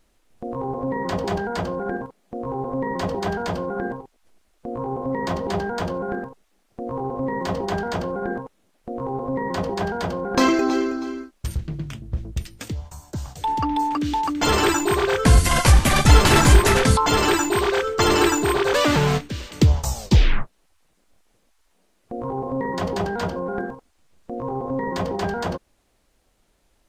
Spielautomaten Sound
Slots, Sound, One